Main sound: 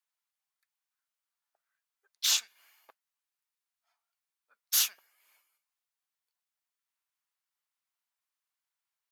sneeze